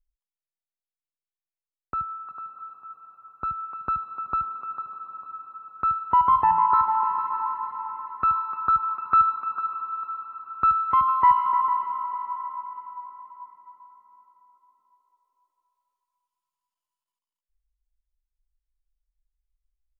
Stratus Plucks
Distant soft plucks using Z3ta+2.
[BPM: 100]
[Key: E minor]
100, 100-BPM, 100BPM, BPM, Clouds, Distant, Fill, Gentle, High-Frequency, Minor, Open, Pluck, Reverb, Stereo, Stratus, Synth